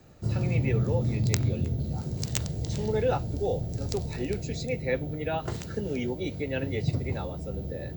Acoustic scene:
car